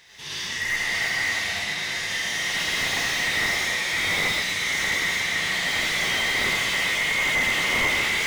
Sneaking into the boatyard